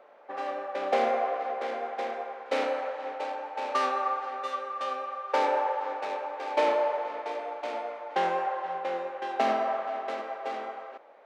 Back, Ground, Maj
Tape-fodder, mangled atmospherics, musical.
misaligned, musical, snippet, tape-fodder, warbled